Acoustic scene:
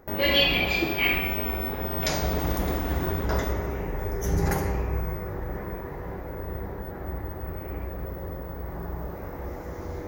elevator